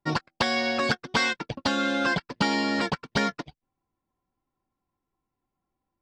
cl funky b1
Funky, rhythmic riff on stratocaster guitar. Recorded using Line6 Pod XT Live.
funky, funk, clean, guitar, rhythmic, riff